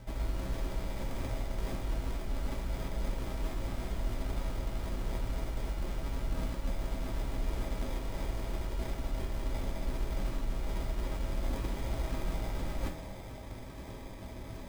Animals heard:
Black-throated Green Warbler, Ovenbird